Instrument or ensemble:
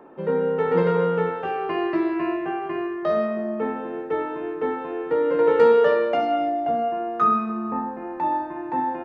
solo piano